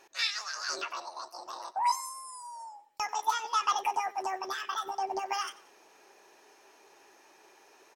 High pitched abstract sound. Human made. Invokes images of a small critter or alien.
abstract, small, human, critter, alien, creature